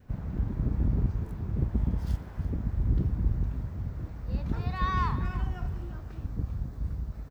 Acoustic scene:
residential area